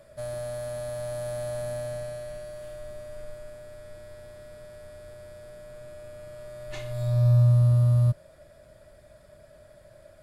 Hair Clippers 2
Hair Clippers Buzzers Trimmers in a Barbershop
Close, barbershop, Clippers, Hair, a, Range